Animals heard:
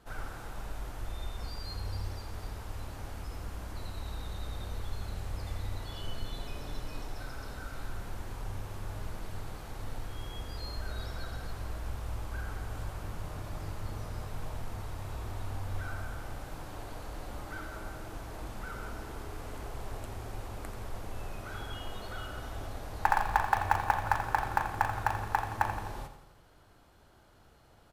American Crow, Hermit Thrush, Pine Warbler, Winter Wren, Yellow-bellied Sapsucker